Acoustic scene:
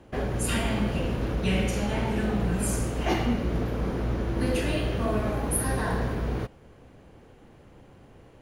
subway station